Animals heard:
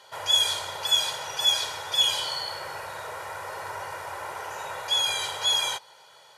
Blue Jay, Wood Thrush